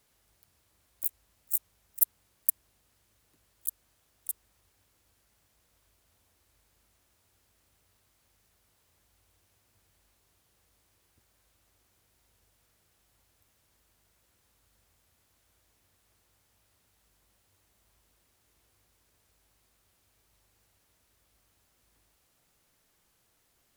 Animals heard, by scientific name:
Stenobothrus lineatus